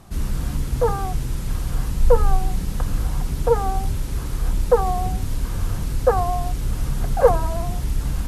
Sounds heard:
wild animals, animal